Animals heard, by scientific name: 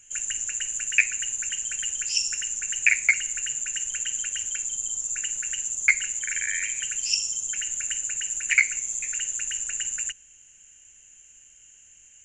Dendropsophus minutus, Leptodactylus podicipinus, Pithecopus azureus